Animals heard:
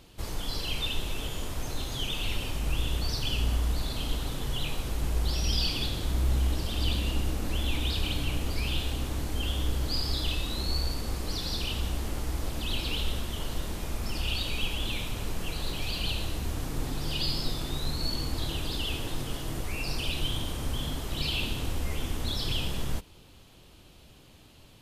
Blackpoll Warbler, Brown Creeper, Eastern Wood pewee, Red-eyed Vireo, Scarlet Tanager